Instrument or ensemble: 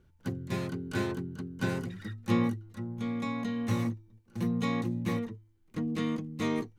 acoustic guitar